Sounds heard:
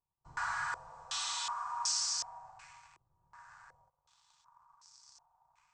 hi-hat, cymbal, percussion, musical instrument, music